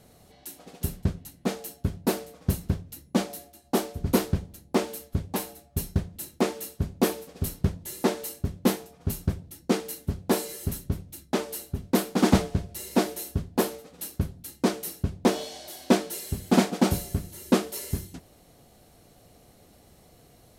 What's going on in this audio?
Drums Funk Groove 6
Funky, groovy drum beat I recorded at home.
Recorded with Presonus Firebox & Samson C01.
hiphop, hip-hop, drum, soul, funk, loop, drums, hip, rnb, hop, groove, groovy, rhythm, funky